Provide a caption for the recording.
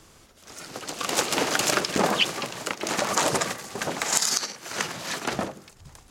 Wood panel board debris heap scramble dump close
Part of a series of sounds. I'm breaking up a rotten old piece of fencing in my back garden and thought I'd share the resulting sounds with the world!
board, close, debris, dump, heap, panel, scramble, Wood